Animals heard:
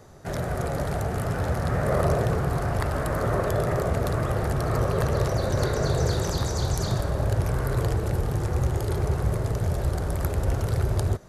Ovenbird